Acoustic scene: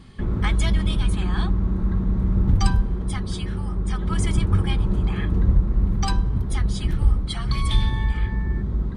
car